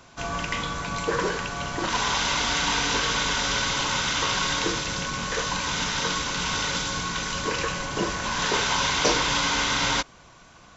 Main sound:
pump